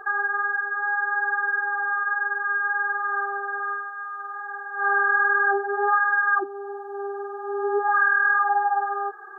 This is an (electronic) atmosphere processed in SuperCollider